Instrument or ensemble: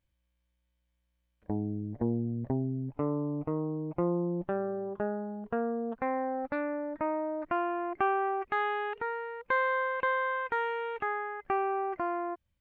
electric guitar